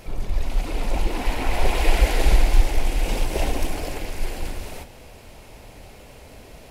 Agua Olas
Sound generated by recording sound of the waves of the sea
waves, water, scl-upf13